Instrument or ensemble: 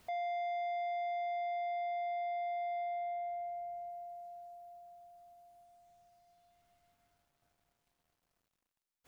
vibraphone